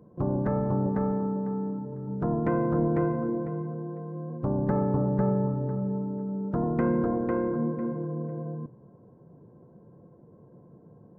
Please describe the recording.
A wavery sample with some pitch modulation, some notes played and it should loop well if you are into that sort of thing.